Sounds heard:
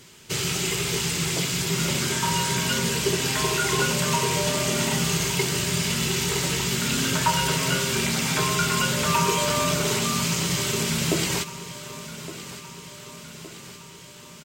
phone ringing, running water